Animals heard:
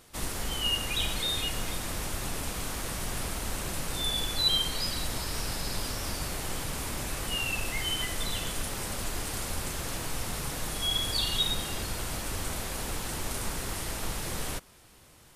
Hermit Thrush